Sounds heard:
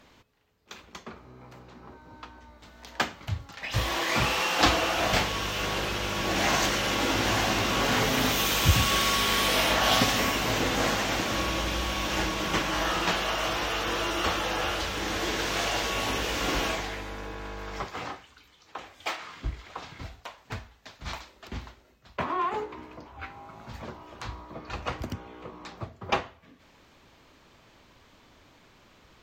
coffee machine, footsteps, vacuum cleaner